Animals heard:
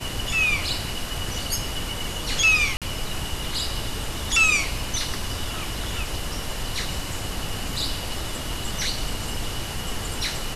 Black-headed Saltator, Brown Jay